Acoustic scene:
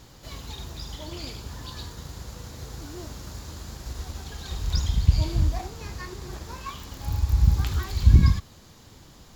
park